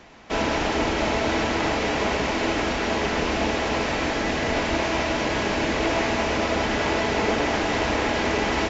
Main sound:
fan